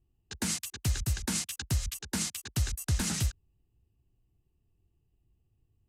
Flu8 Breakbeat 140
140bpm big beat with a lot of high frequences
aggressive, beat, big, breakbeat, fast